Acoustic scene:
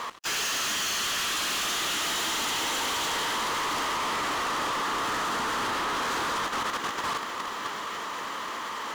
street